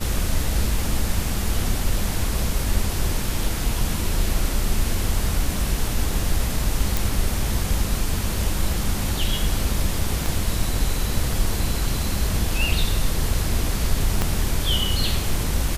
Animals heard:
Blue-headed Vireo, Winter Wren